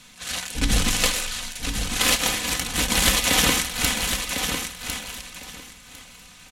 ruffling plastic
Do you have a request?